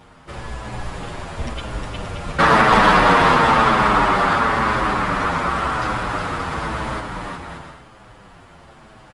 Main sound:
rooster crow